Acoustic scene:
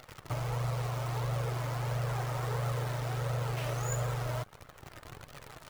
elevator